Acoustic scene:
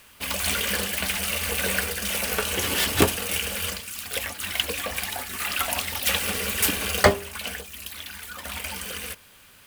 kitchen